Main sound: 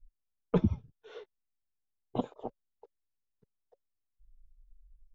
cough